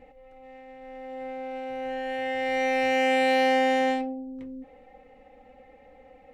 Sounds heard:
bowed string instrument, musical instrument, music